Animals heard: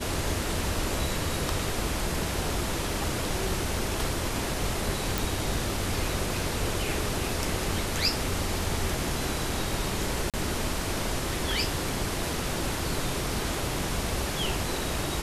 Azara's Spinetail